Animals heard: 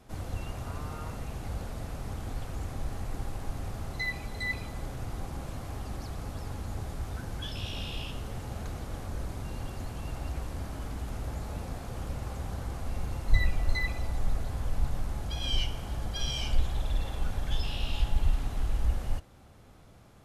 Blue Jay, Northern Flicker, Red-winged Blackbird